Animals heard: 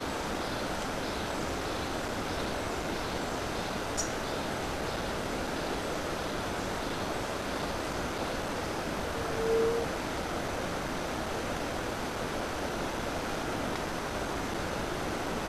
Rufous-capped Warbler